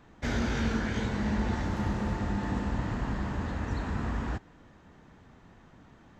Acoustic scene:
residential area